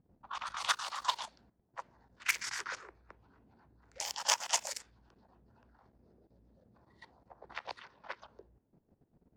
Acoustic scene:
restroom